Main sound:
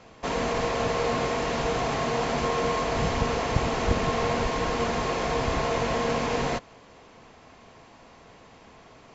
fan